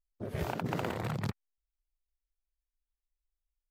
Leather Stress 2 (Short)
Leathery sound made from my keyboard pressing against clothing. Cleaned up audio to remove any unwanted noise. 3 other variations of this sound can be found within the "Leather Stress" pack. Recorded on Sony PCM-A10.
Twisting, Bending, Gloves, Bend, Creek, Couch, Movement, Jacket, Rubbing, Rub, Foley, Creak, Stress, Squeak, Bag, Squeaking, Short, Leather, Creaking, Twist